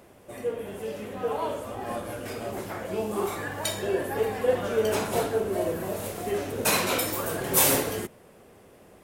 somwere in Turkey sitting in a cafe and listening to the sounds....:)